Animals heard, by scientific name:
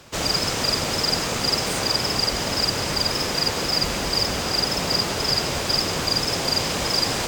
Gryllus pennsylvanicus